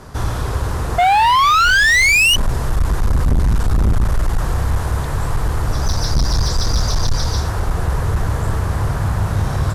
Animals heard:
Gray Catbird, Swamp Sparrow, unidentified bird